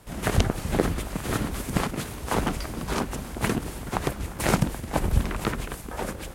walking in the snow
I was walking on different thickness of snow, recorded with Zoom H4n
foot, footsteps, snow, step, steps, walk, walking, winter